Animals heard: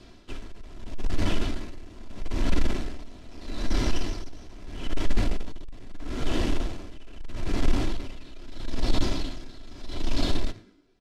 Black-throated Blue Warbler, Ovenbird, Red-eyed Vireo